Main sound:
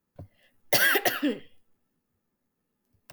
throat clearing